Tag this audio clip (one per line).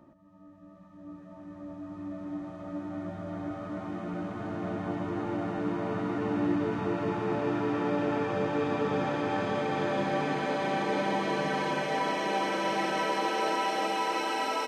emotion
floating
distant
headphone-enhanced
convolution
synthetic-atmospheres
ethereal
atmospheric
metallic
blurred